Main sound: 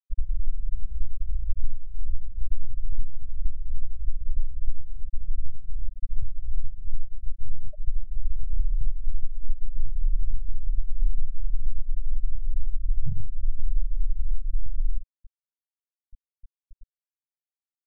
mosquito